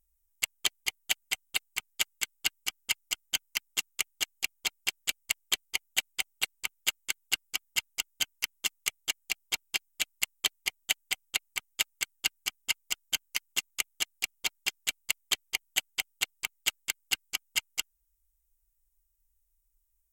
A 30-second ticking timer with an alarm at the end. Good for game shows or trivia games.
tick, countdown, ticking, alarm, count, clock